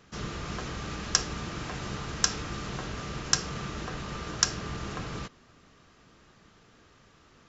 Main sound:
valve